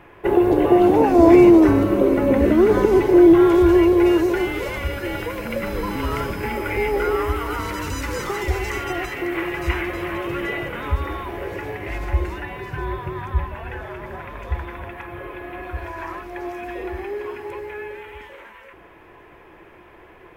short wave radio noise
Radio noise on short wave. compilation of sounds